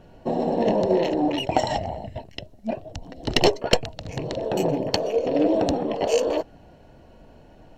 sound of a zip-line from the pulley.
Contact Mic
Zoom H2
contact, line, mic, tirolina, zip, zipline